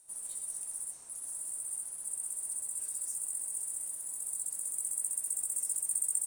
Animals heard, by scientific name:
Tettigonia viridissima